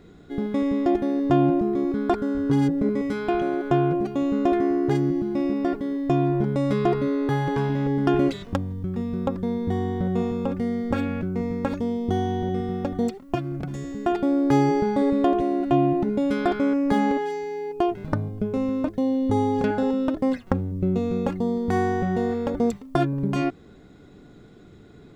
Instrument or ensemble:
acoustic guitar